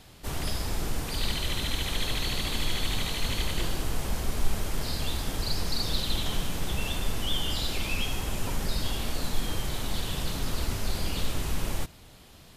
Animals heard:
Eastern Wood pewee, Hairy Woodpecker, Mourning Warbler, Ovenbird, Red-eyed Vireo, Scarlet Tanager